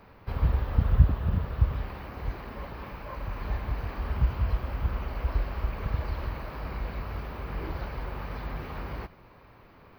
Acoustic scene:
park